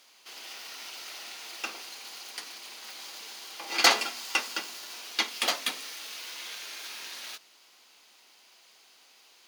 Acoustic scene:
kitchen